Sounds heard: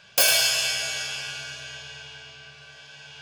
hi-hat, cymbal, percussion, musical instrument, music